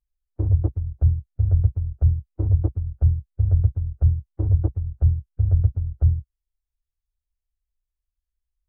cw-120bpm-e-Bass
this is the bass hook of one of my tracks. (called 'counterworld')
recording of the moog minitaur is done with a motu audio interface and ableton live sequencer software.